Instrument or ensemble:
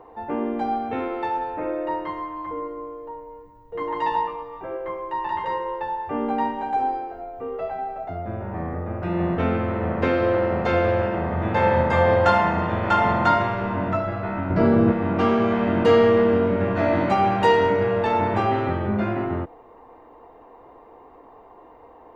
solo piano